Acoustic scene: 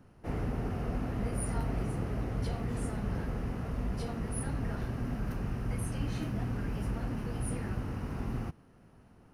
subway